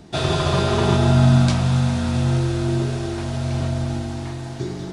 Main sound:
hiccup